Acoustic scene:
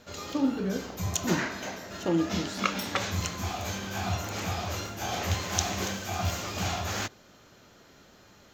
restaurant